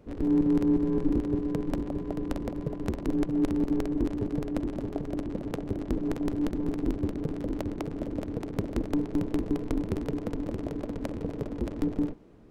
cricket like sound/atmo made with my reaktor ensemble "RmCricket"
ambient, synthetic